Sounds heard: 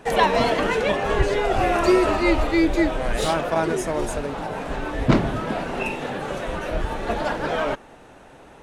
crowd, fireworks, human group actions, explosion